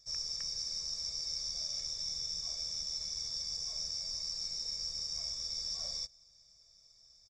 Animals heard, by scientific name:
Physalaemus cuvieri